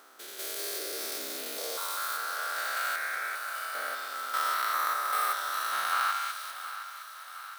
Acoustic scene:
restroom